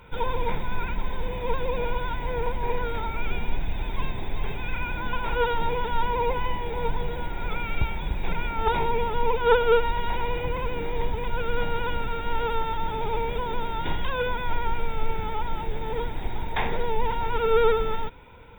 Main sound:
mosquito